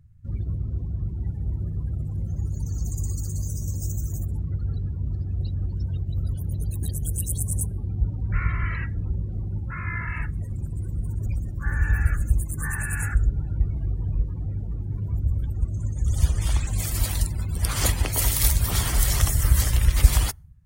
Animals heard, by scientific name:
Chorthippus biguttulus